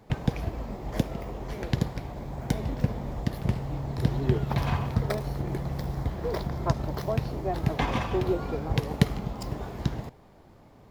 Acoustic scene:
park